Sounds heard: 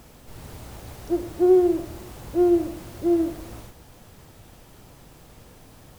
bird, wild animals, animal